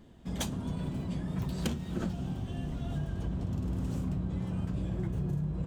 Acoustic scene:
bus